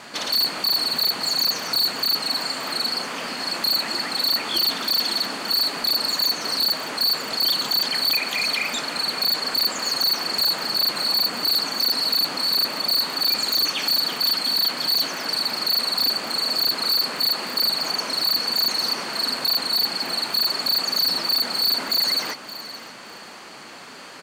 20160414 dusk.calm.26
Crickets, Nightingale, and noise of a stream in background. It's not dark yet, but it's getting there. Audiotechnica BP4025 inside blimp, Shure FP24 preamp, PCM-M10 recorder. Recorded near La Macera (Valencia de Alcantara, Caceres, Spain)Audiotechnica BP4025 inside blimp, Shure FP24 preamp, PCM-M10 recorder. Recorded near La Macera (Valencia de Alcantara, Caceres, Spain)